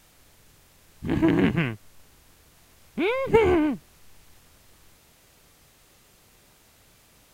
Seven short evil chuckles. Raw recording with a little DC bias.
evil, fairy, gnome, tale